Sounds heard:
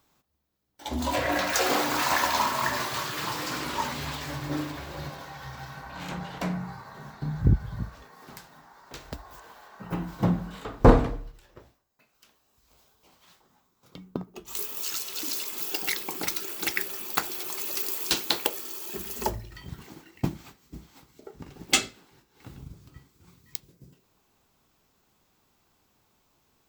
door open close, footsteps, running water, toilet flushing